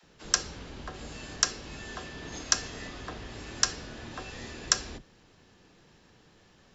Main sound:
valve